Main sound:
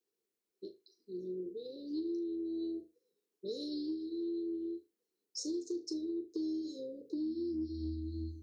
sigh